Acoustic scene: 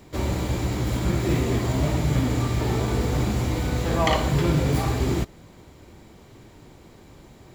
cafe